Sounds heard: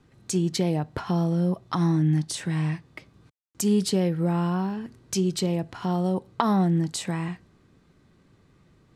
female speech and woman speaking, speech, human voice